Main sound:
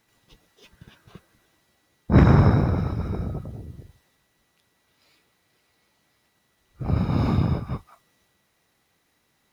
sigh